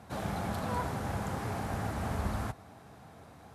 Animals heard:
American Goldfinch, Canada Goose